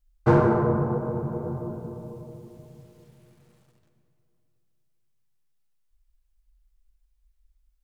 Lazer Pluck 3
Lazer sound synthesized using a short transient sample and filtered delay feedback, distortion, and a touch of reverb.
alien, beam, buzz, Laser, Lazer, monster, sci-fi, spaceship, synth, synthesizer, zap